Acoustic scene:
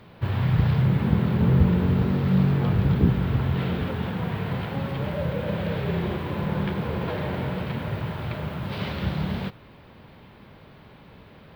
residential area